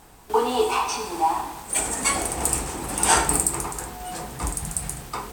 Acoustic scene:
elevator